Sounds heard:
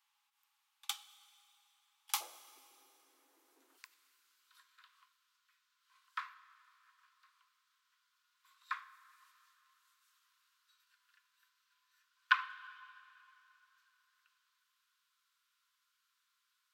light switch, wardrobe drawer open close